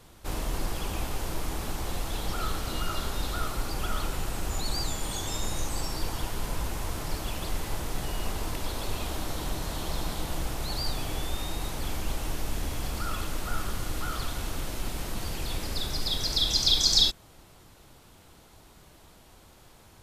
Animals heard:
American Crow, Blackburnian Warbler, Brown Creeper, Eastern Wood pewee, Ovenbird, Red-eyed Vireo